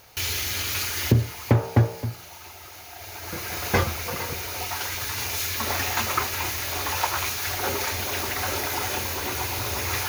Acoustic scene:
kitchen